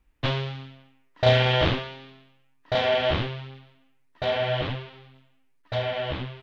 Good day. This atmosphere, texture sound make by Synth1. Hope - you enjoy/helpful